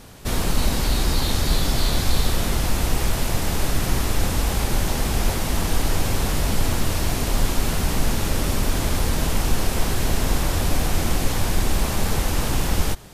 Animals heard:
Ovenbird